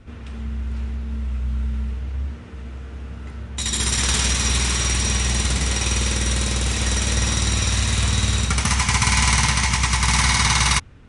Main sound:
jackhammer